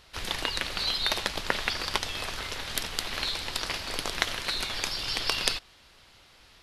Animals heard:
Hawaii Akepa, Hawaii Creeper